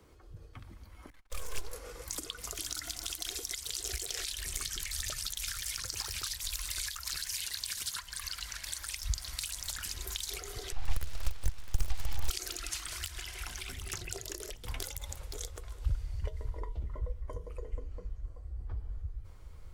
Person cleaning his hands in a bathroom.
hands, water